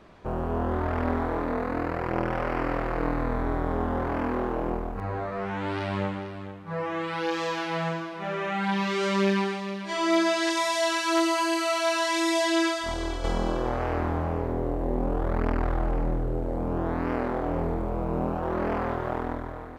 A less extreme but still fat supersquare sound from the Roland D50. One note played at the time. As the pitch goes up the digital imperfectness of the D50, or its typical character, when you like, becomes more apparent.
D50, Supersquare